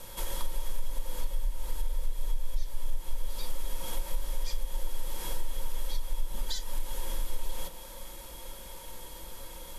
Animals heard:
Hawaii Amakihi